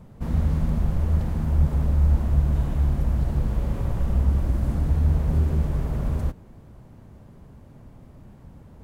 romania church room tone
Room tone inside the Church of Saint Michael (Biserica Sfantul Mihail) in the central square in Cluj, Romania. Traffic, some chatter, and lots of room tone. Field Recording
recorded by Vincent Olivieri on 24 September 2014 using a Zoom H4N. Light editing done in Logic.
ambience, field-recording, room-tone